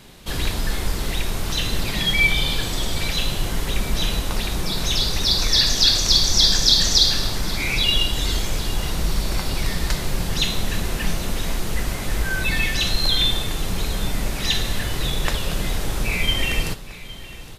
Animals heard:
American Robin, Blue-headed Vireo, Chestnut-sided Warbler, Ovenbird, Wood Thrush